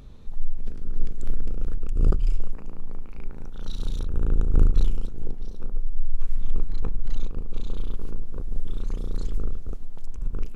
I recorded my cat Tails eating a treat. She was purring and making weird noises as she ate. Have fun! It's cool to speed it up / slow it down :D
cat, eating, field-recording, purring, sound, weird